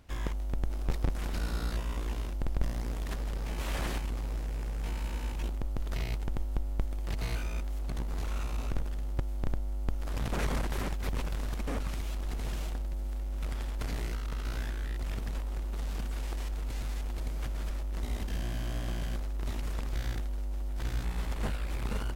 Phone Circuitry
An LG G2 hooked up to my DR-01 and messed around with. Weird sounds.
interference, phone, hum, glitch, electronic, buzz, noise, lo-fi, digital